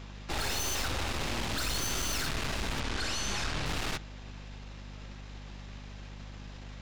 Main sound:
slide rail